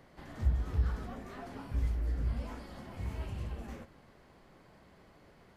MGM Grand Las Vegas
A walk through a crowded MGM Grand Casino in Las Vegas at 2 am on a friday night. This recording begins by the crap tables where a group of lucky gamblers just hit it big. The walking tour continues past rows and rows of slot machines, card tables and finally back outside to valet parking. (Recorded 4/12/08)
casino, las-vegas, field-recording, mgm-grand